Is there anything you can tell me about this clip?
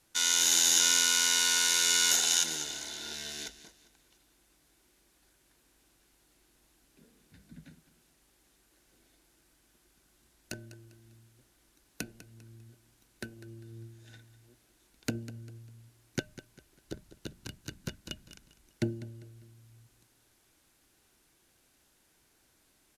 A mad clip starting with scissors cutting paper, then a shaver, and finally a piler used as a soundfork